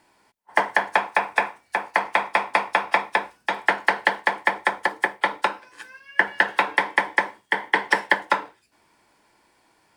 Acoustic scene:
kitchen